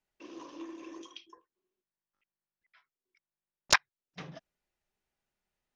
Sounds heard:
running water, toilet flushing